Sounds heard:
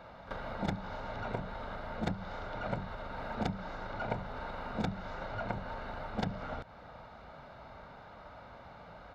car, motor vehicle (road), vehicle